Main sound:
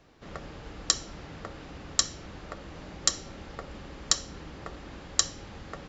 valve